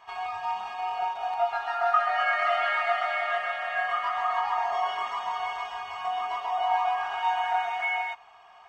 Frenetic TranceFormation
contraction, music, outer, sci-fi, time